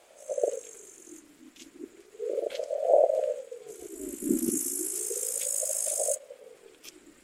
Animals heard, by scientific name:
Tettigonia cantans